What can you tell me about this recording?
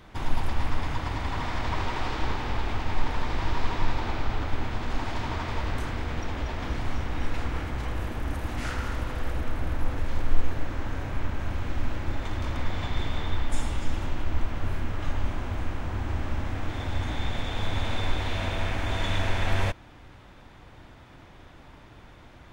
Ambiance in town with car passing